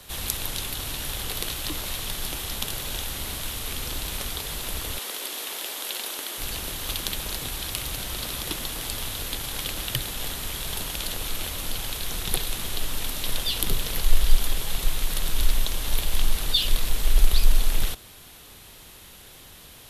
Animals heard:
Hawaii Amakihi